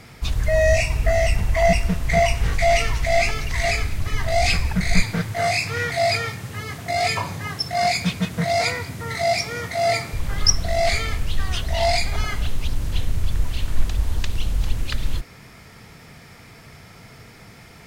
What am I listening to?
20100301.weird.call
a weird call from a marsh bird (Common Coot, I guess). Shure WL183 capsules inside DIY windscreens, Fel preamp, and Olympus LS10 recorder. Normalized and filtered below 100 kHz
water, south-spain, donana, ambiance, field-recording, birds, nature, marshes, coot